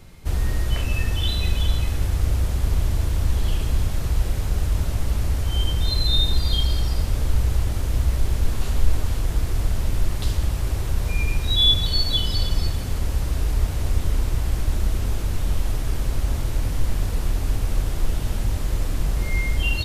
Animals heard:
Hermit Thrush, Red-eyed Vireo